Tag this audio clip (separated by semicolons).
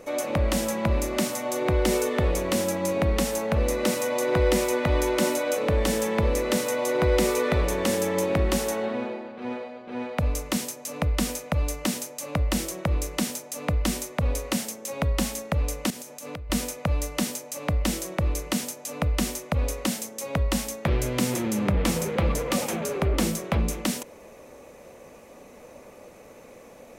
music; Video-game